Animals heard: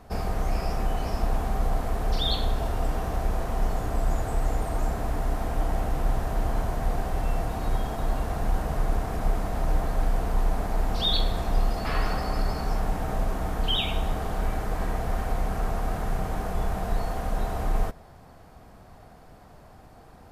Blackburnian Warbler, Blue-headed Vireo, Hermit Thrush, Unknown, Yellow-rumped Warbler